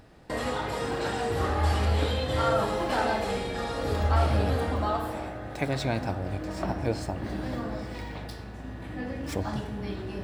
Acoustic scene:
cafe